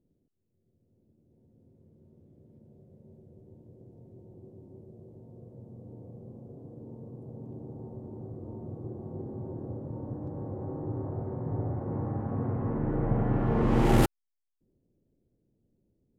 Dark Piano Tension
Reversed recording of hitting the low piano keys.
Dark horror scene or flashback building up to a particular moment before release.
Recorded stereo with a Zoom H4n.
approach, aptmosphere, build-up, buildup, cinematic, creepy, dark, daunting, drama, eerie, fear, flashback, hit, horror, murder, piano, reverse, reversed, scary, shock, stab, suspense, tension